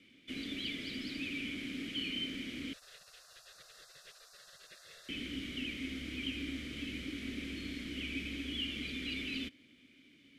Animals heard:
American Robin, Townsend's Solitaire, Yellow-rumped Warbler